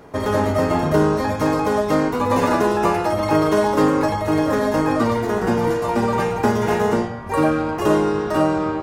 Old Fasioned Auto Piano
An old automatic piano like those found in saloons or entertainment facilities circa 1940s. Part of a collection at Musee Mechanique in San Francisco, operates on quarters and plays sounds through old paper reels with cutouts.